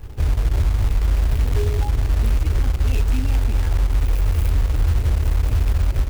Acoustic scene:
car